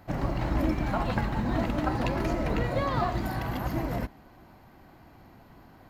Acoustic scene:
park